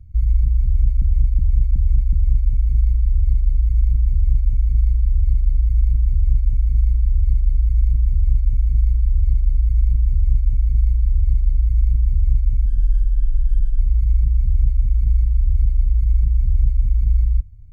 Huge vehicle sound
This sounds is perfect for UFOs :)
Its a deep sound made from 35 Hz bass.
bass, fiction, scifi, space, ufo